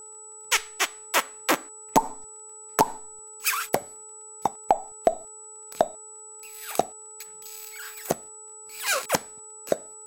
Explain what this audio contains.
Pop and Suck 1
Pop and suck sounds. Various different versions. Made with the mouth but applicable for many other applications. Great for animations, comedy etc...
Audia Technica Series 40 Mic Slight natural room reverb.
cork, popping